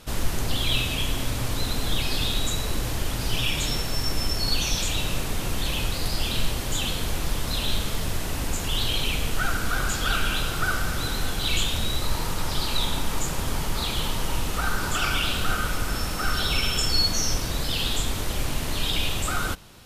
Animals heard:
American Crow, Black-throated Green Warbler, Eastern Wood pewee, Red-eyed Vireo, Unknown Mammal